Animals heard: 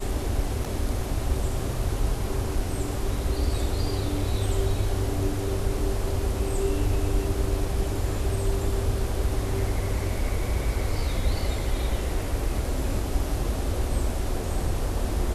Red-bellied Woodpecker, Tufted Titmouse, Veery